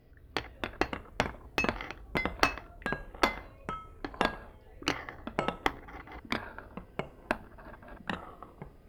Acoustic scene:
kitchen